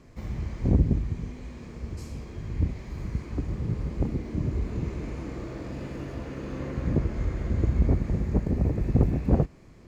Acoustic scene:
street